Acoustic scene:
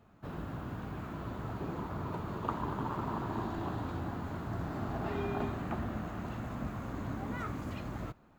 residential area